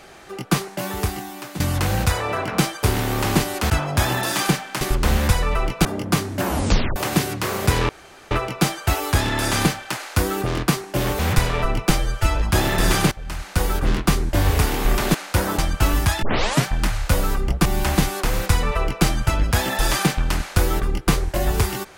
Funk Jams
A small funk-inspired fragment of a larger song, good for introductions. Made with Garageband
Electro, Funk, Kick